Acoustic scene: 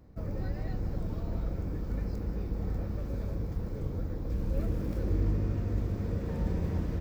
car